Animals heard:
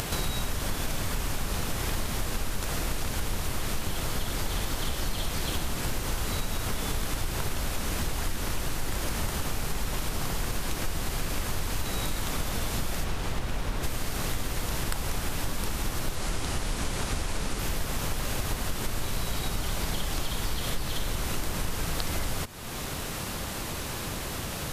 Black-capped Chickadee, Ovenbird